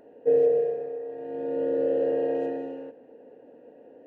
Distant Machine 4/4 120bpm
This is a piece of sound design I made to represent a distant pulsating machine-like noise.
effect, sound-design, background, texture, sounddesign, abstract, drone